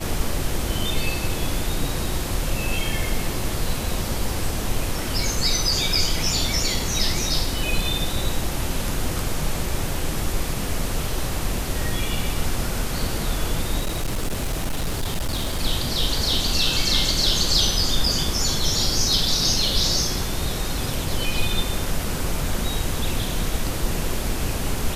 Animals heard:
Common Yellowthroat, Eastern Wood pewee, Field Sparrow, Indigo Bunting, Ovenbird, Red-eyed Vireo, Rose-breasted Grosbeak, Wood Thrush